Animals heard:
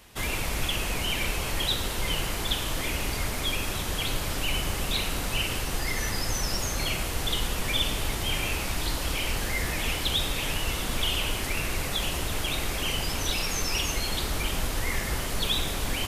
American Robin, Hermit Warbler